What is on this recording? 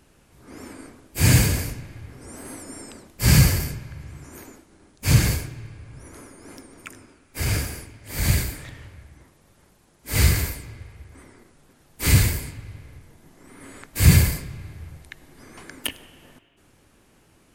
One of the "Bull" sounds I used in one play in my theatre.
Bull breathing heavily.
bull, breathing, breath, monster